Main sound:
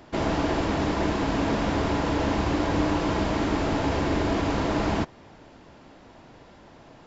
fan